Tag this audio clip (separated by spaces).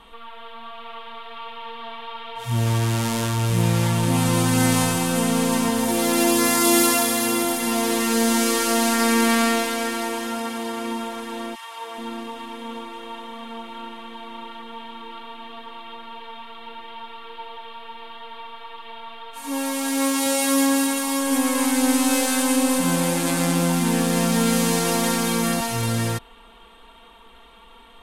engl knight vitz